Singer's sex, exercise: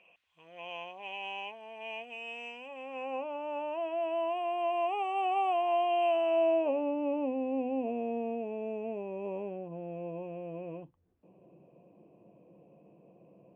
male, scales